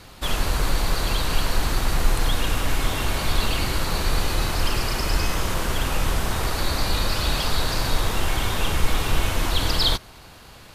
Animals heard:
Black-throated Blue Warbler, Ovenbird, Pine Warbler, Red-eyed Vireo